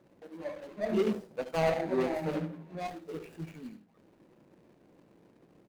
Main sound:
sniff